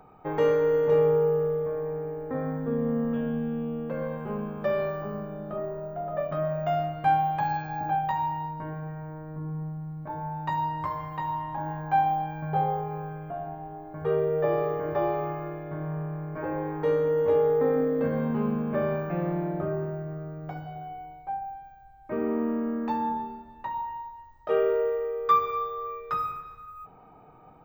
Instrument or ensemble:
solo piano